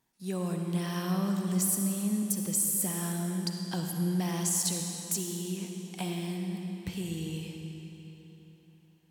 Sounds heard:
female speech and woman speaking, speech, human voice